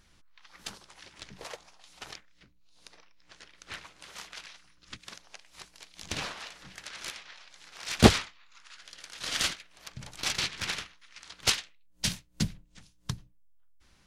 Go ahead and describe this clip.
paper01-unfolding paper#1
Large sheets of packing paper being separated.
All samples in this set were recorded on a hollow, injection-molded, plastic table, which periodically adds a hollow thump if anything is dropped. Noise reduction applied to remove systemic hum, which leaves some artifacts if amplified greatly. Some samples are normalized to -0.5 dB, while others are not.